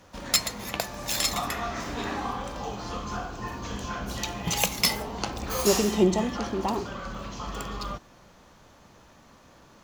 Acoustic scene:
restaurant